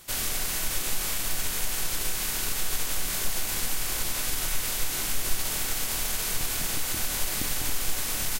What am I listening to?
mac output noise
this is that horrible noise that comes out of the mac headphone jack recorded and amplified.
mac, noise, white, digital, jack